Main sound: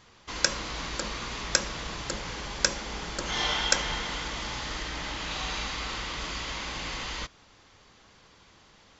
valve